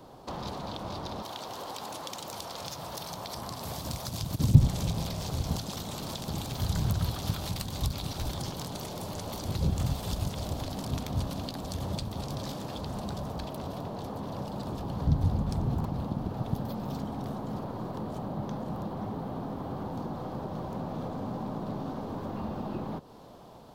A fairly decent recording -- in my opinion --- of wind blowing through oak tree branches and rattling dead leaves.
Recording made on Saturday April 6th, 2013 using my Zoom H4N recorder.
My microphone, Rode NT2, was mounted inside my homemade parabolic reflector.
Enjoy